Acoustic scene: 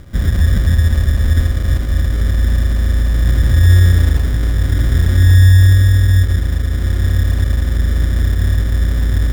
car